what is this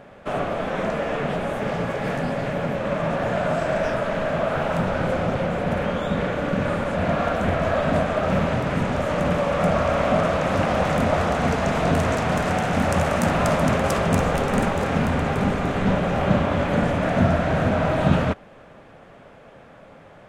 Inside the Soccer-Stadium ARENA AUF SCHALKE when FC Schalke 04 met Hannover 96, Bundesliga season 2007/2008
football, emscher, spectators, schalke, stadium, soccer